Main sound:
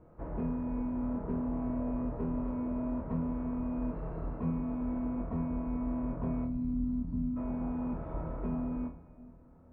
slide rail